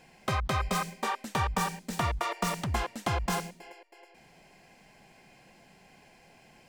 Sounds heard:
drum kit, percussion, musical instrument, music